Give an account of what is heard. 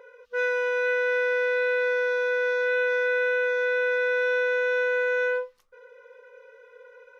Clarinet - B4 - bad-richness-gaita
Part of the Good-sounds dataset of monophonic instrumental sounds.
instrument::clarinet
note::B
octave::4
midi note::59
good-sounds-id::2228
Intentionally played as an example of bad-richness-gaita